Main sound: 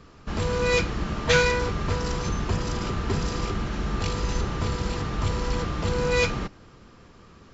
slide rail